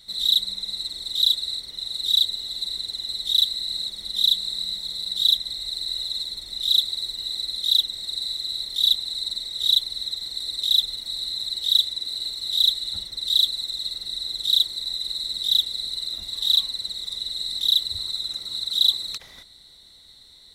MerlothPark crickets1
Cricket concert at nightfall in Marloth Park near Crocodile River, South Africa. Marantz PMD751, Vivanco EM35.
cricket, savanna